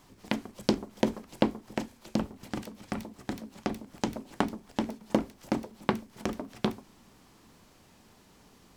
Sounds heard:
run